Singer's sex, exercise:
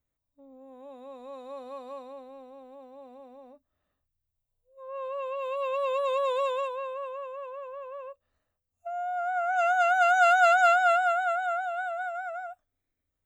female, long tones